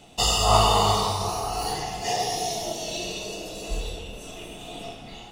Ghastly Groan
I turned a corny "grr" into this.